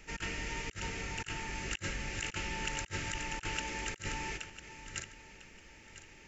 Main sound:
valve